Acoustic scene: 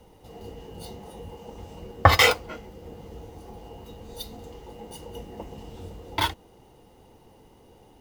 kitchen